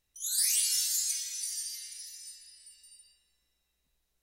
chimes 2+sec gliss up
Rising glissando on LP double-row chime tree. Recorded in my closet on Yamaha AW16-G using a cheap Shure mic.